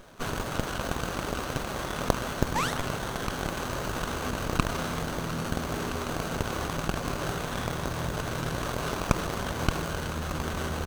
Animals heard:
Apapane, Omao